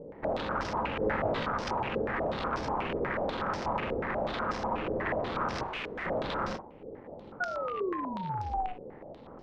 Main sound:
pump